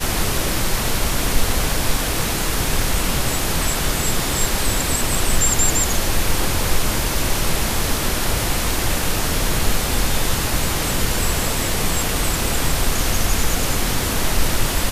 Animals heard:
Golden-crowned Kinglet, Mountain Chickadee